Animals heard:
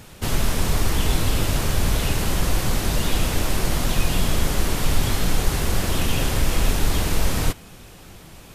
Red-eyed Vireo